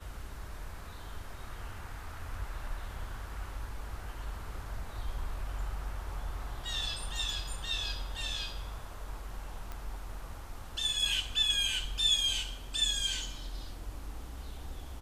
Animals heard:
Black-capped Chickadee, Blue Jay, Blue-headed Vireo